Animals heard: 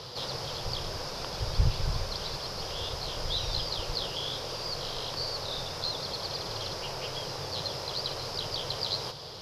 Eurasian Skylark